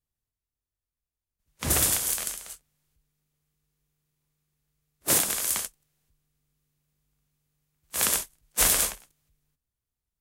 Sähköisiä räsähdyksiä / Electrical, short crackling, cracking, hissing sounds, like short-circuit, electric fault or electric shock, a close sound
Sähköisiä sähähdyksiä, esim. sähkövika, oikosulku, sähköisku. Lähiääni.
Äänitetty / Rec: Analoginen nauha / Analog tape
Paikka/Place: Yle / Finland / Tehostearkisto, studio / Soundfx archive studio
Aika/Date: 1980-luku / 1980s